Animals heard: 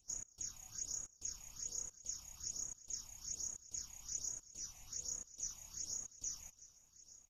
Buff-breasted Wren, Gray-fronted Dove, Little Tinamou